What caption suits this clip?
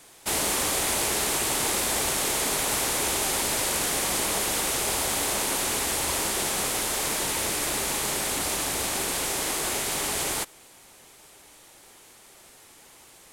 Rain and Thunder 01
Rain with one close, loud thunderclap and some smaller ones in a quiet city. Recorded with an Olympus DM-550 on wide directivity mode (DVM).
weather, close, near, rain, rainstorm, loud, lightning, thunder, storm, city